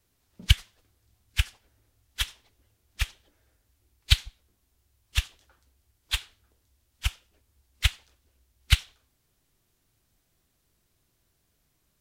Close Combat Thin Stick Whistle Whiz Whoosh through Air
Thin fibreglass stick whistling through the air.